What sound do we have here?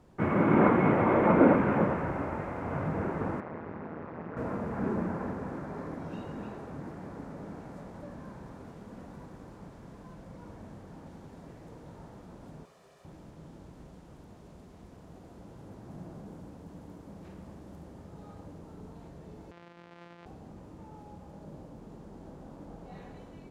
200714 1223-2 FR JetFighters
Air force parade during French National Day. (airplanes, 2nd file)
I made this recording on July 14th (which is the French National Day), from my balcony, located in the suburbs of Paris (France)
One can hear jet fighters flying over the silent town, some cars passing by in the street, voices of some people watching the show, and some rain drops flying in the air.
Recorded in July 2020 with an Olympus LS-P4 and a Rode Stereo videomic X (SVMX).
Fade in/out applied in Audacity.
air-force, street, pilot, jet, parade, airplanes, France, aircraft, soldiers, fighters, city, field-recording, noise, town, military, flight, airplane, army, atmosphere, soundscape, show, plane, ambience, fighter, fly, national-day, aircrafts, planes, suburbs, Paris